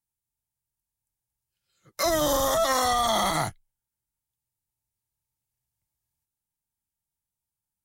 Male Aggressive Growls
I really hurt my throat doing this :P
here is several growling sounds recorded by me
Recorded with Sony HDR-PJ260V then edited with Audacity
growl, loud, voice, rock, monster, metal